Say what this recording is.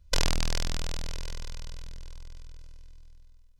This is a sample of electronic interference. It was created using the electronic VST instrument Micro Tonic from Sonic Charge. Ideal for constructing electronic drumloops...